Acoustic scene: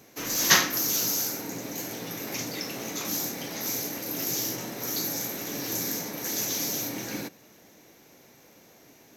restroom